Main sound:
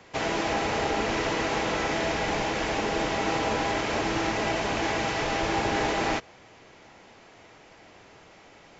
fan